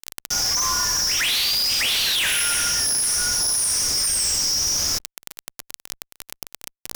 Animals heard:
Dusky-throated Antshrike, Screaming Piha, White-throated Toucan